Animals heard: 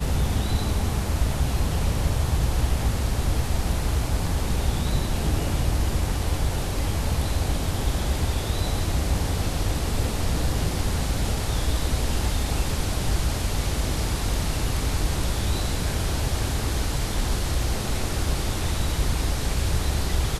Eastern Wood-Pewee, Song Sparrow